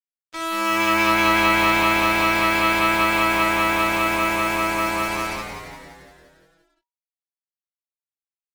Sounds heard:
bowed string instrument, musical instrument, music